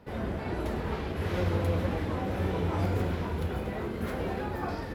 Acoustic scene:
crowded indoor